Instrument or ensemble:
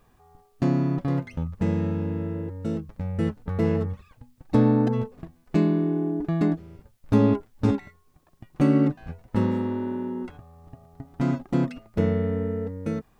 acoustic guitar